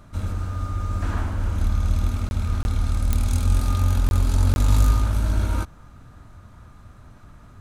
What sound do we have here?
softer construction sounds and ambient construction site sound
construction, machinery, machine, industrial, mechanical